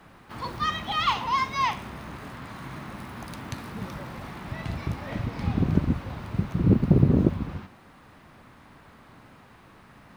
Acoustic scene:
residential area